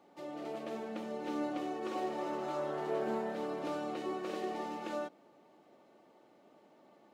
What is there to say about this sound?
simple-orchestra-fragment
Audacity, polyphonic, mono